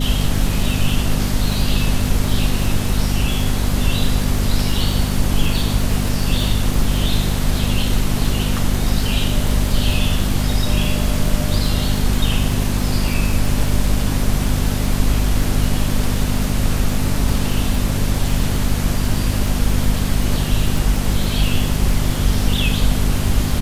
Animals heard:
Red-eyed Vireo